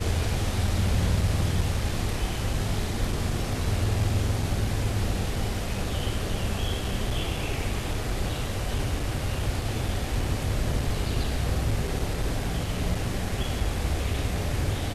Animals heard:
Red-eyed Vireo, Scarlet Tanager